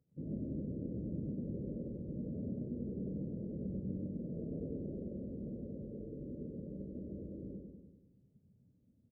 ambience "aftermath" (sfx)
ambient track that was created by mixing a pitched down music box with night-time ambience I've recorded in the city.
EM172-> ULN-2-> DSP.
bass, ambience, sinister, ambient, drone, suspense, atmosphere, anxious, aftermath, dark